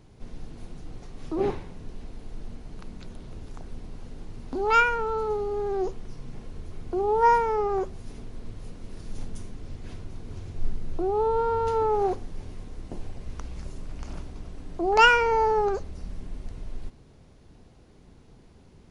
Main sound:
cat meow